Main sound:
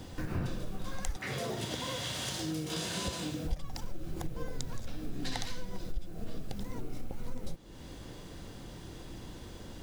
mosquito